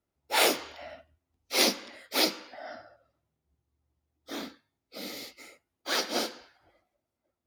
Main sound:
sniff